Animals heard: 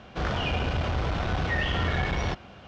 Baltimore Oriole, Wood Thrush